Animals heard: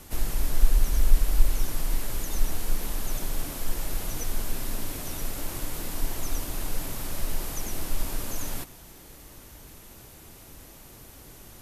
American Pipit